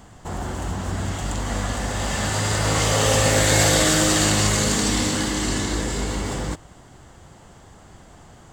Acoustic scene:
street